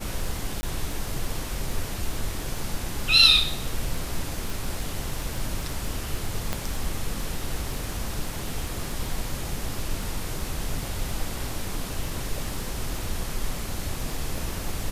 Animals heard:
Unknown